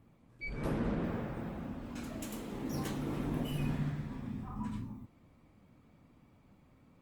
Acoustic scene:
elevator